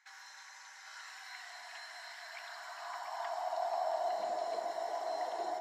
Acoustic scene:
restroom